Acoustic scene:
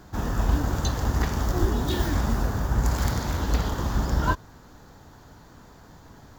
park